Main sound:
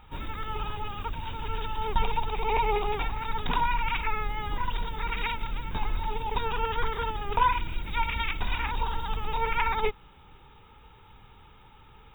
mosquito